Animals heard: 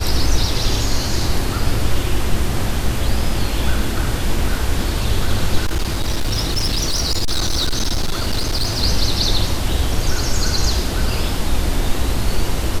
American Crow, Chestnut-sided Warbler, Eastern Wood pewee, Ovenbird